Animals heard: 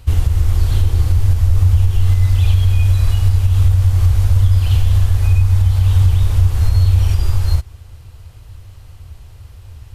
Hermit Thrush, Red-eyed Vireo